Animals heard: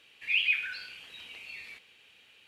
Red-billed Leiothrix